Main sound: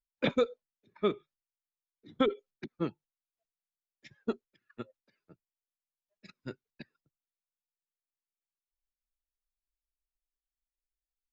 cough